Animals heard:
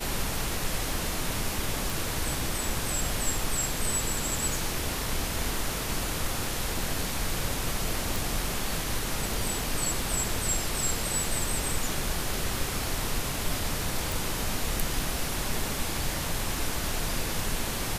Golden-crowned Kinglet